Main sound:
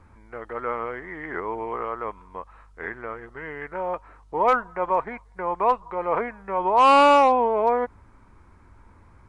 singing